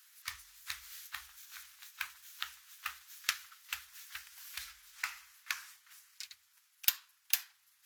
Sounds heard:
footsteps, light switch